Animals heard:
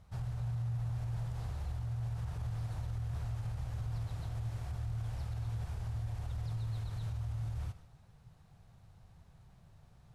American Goldfinch